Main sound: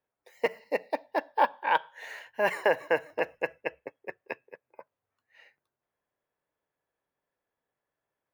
laughter